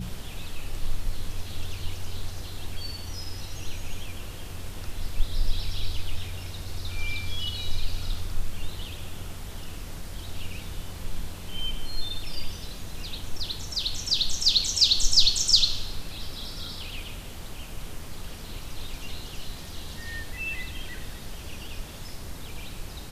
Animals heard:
Hermit Thrush, Mourning Warbler, Ovenbird, Red-eyed Vireo